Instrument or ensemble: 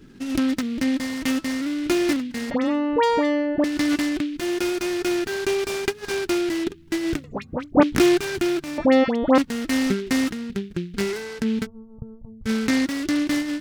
acoustic guitar